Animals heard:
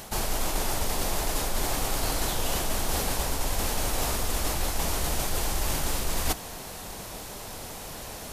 Blue-headed Vireo